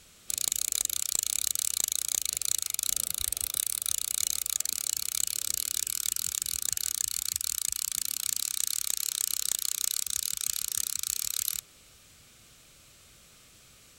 This is the sound of me reeling in a Orvis fly fishing reel